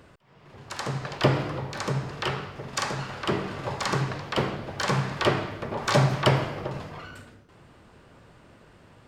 HOW I DID IT?
A record sound of a toilet door handle.
Effects : hight-pitched (-10) ; low-pitched (+3) ; fade in ; fade out.
DESCRIPTION
// Typologie (Cf. Pierre Schaeffer) :
V'' (itération varié) + X (continu complexe)
// Morphologie (Cf. Pierre Schaeffer) :
1- Masse:
Son canelé
2- Timbre harmonique:
sec, métallique
3- Grain:
Rugueux
4- Allure:
Pas de vibrato
5- Dynamique :
Attaque violente
6- Profil mélodique:
Variation scalaire
7- Profil de masse
Site : impulsions de la poignées créant plusieurs bruits se répétant à chaque impulsion.